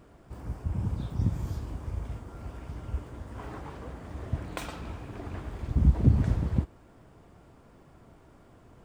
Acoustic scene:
residential area